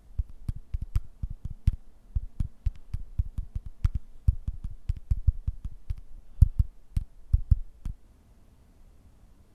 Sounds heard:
typing, domestic sounds and home sounds